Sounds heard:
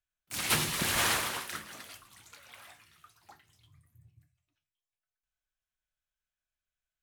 bathtub (filling or washing), splash and splatter, liquid, domestic sounds and home sounds